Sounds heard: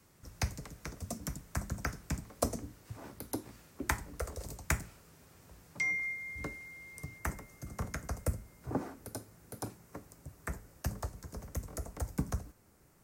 keyboard typing, phone ringing